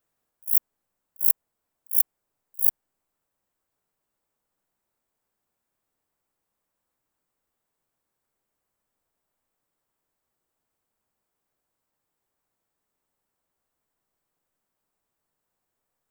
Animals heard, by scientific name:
Zeuneriana abbreviata